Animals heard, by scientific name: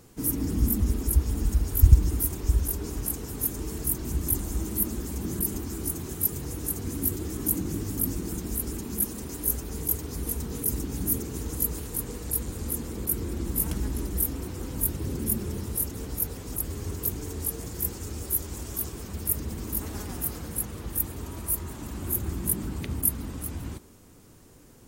Chorthippus apricarius